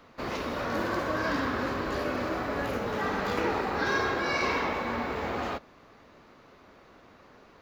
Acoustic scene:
crowded indoor